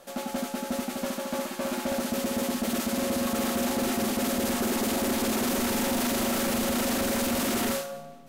550 Sonic Drum Roll
The new version of the Sonic Drum Roll sound effect.
I was permanently deleting the old sound effect because of my new album "999 Gaming Sound Effects for Editing" - here is the older version
Sound ID is: 593618
drum, Loonerworld